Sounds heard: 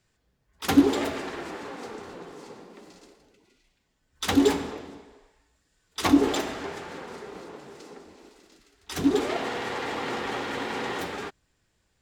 mechanisms